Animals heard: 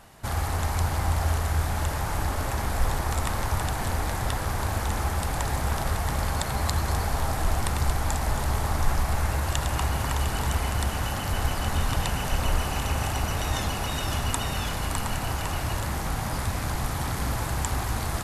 Blue Jay, Northern Flicker, Red-winged Blackbird